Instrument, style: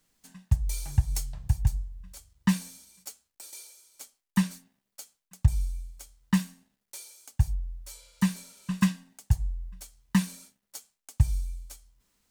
drum kit, jazz